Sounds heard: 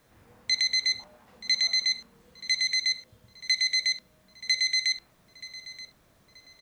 alarm